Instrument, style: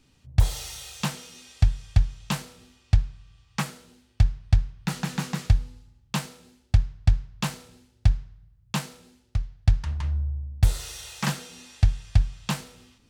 drum kit, rock